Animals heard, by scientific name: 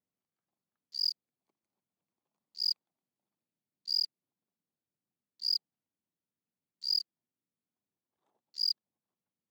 Gryllus assimilis